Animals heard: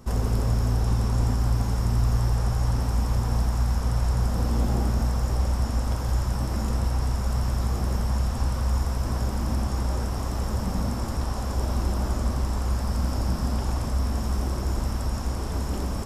American Crow